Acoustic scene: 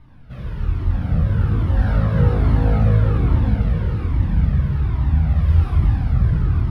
residential area